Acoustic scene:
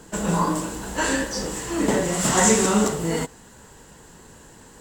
elevator